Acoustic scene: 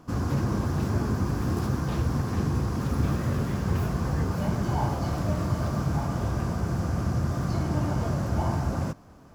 subway